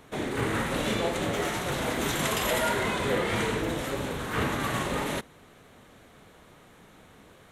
10-Bakken GamblingMachines Hall calm
Bakken – the world’s oldest amusement park north of Copenhagen, Denmark.
Recordings 24. August 1990 made with Sennheiser binaural microphones on a Sony Walkman Prof cassette recorder in a hall with gambling machines. The atmosphere is calm with some reverberation.
ambience, amusement, gambling, machines, park